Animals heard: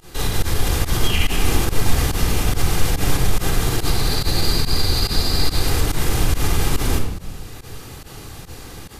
Mourning Warbler, Pine Warbler, Veery